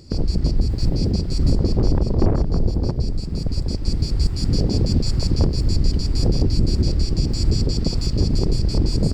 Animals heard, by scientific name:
Cicada orni